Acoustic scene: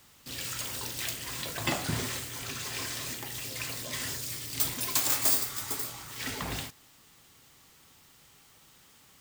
kitchen